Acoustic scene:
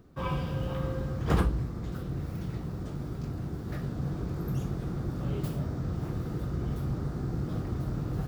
subway